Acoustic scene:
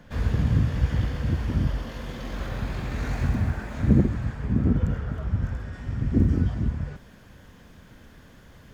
street